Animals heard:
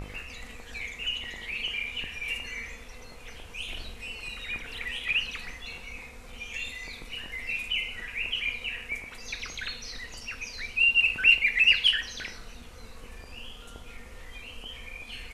Iiwi, Omao, Red-billed Leiothrix